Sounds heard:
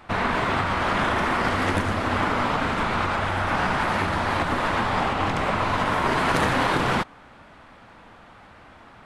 traffic noise and roadway noise, motor vehicle (road), vehicle